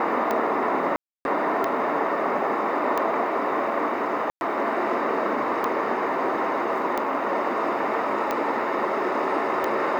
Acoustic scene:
street